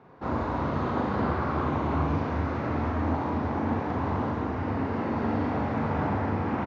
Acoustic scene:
street